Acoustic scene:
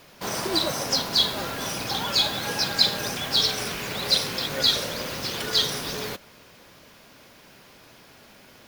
park